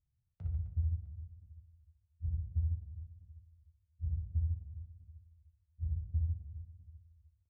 This pack of 'Monster' noises, are just a few recordings of me, which have lowered the pitch by about an octave (a B5 I think it was), and then have processed it with a few effects to give it slightly nicer sound.